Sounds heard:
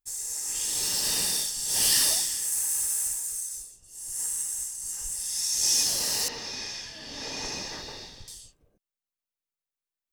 hiss